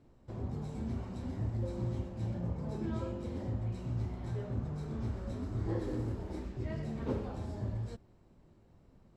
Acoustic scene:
cafe